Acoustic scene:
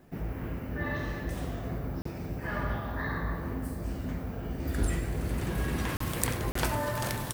elevator